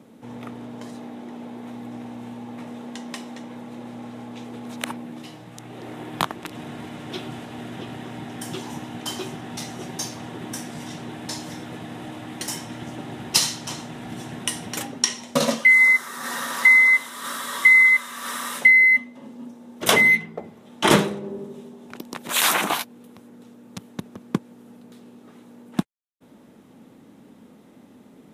Willis Kitchen Sounds
Noises from the kitchen of an old college house.